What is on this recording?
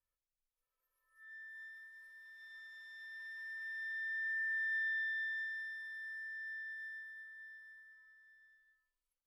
Part of the Good-sounds dataset of monophonic instrumental sounds.
instrument::flute
note::A
octave::5
midi note::69
good-sounds-id::224
Intentionally played as an example of bad-dynamics